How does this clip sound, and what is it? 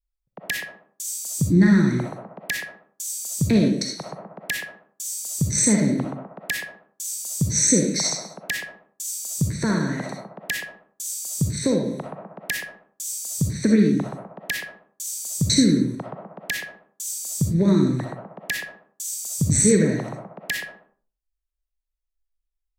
The counts are set in two-second intervals, voice quadrupled and spread in the panorama. Gaps filled with electronic percussion.
voice, processed, countdown